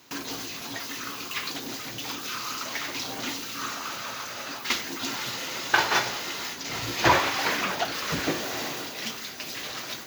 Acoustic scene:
kitchen